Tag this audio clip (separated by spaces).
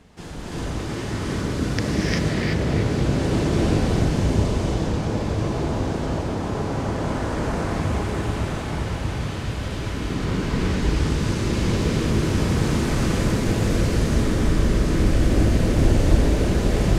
beach field-recording ocean water waves